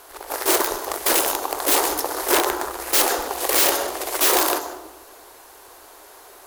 Gravel walk
A recording of me walking on pretty big, and rough gravel.
gravel, Stone, Nature, Walkcycle, Rock